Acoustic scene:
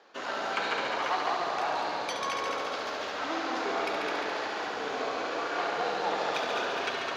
restaurant